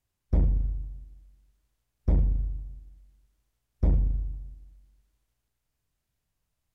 japanese drum02
ancient, start, Japan, drum, bass, Japanese